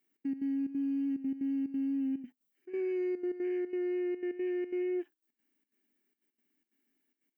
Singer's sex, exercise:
male, long tones